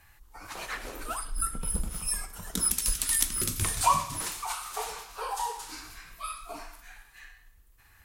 dog small whimper +run
dog, run